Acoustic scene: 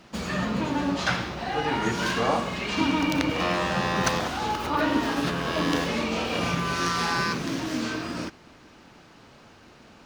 crowded indoor